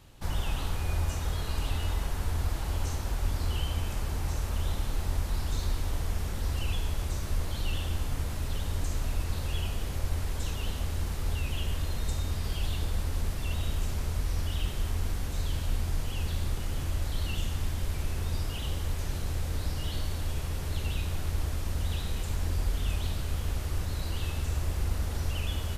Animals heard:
Eastern Chipmunk, Hermit Thrush, Red-eyed Vireo